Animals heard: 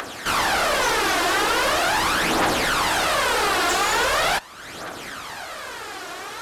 Rufous-capped Warbler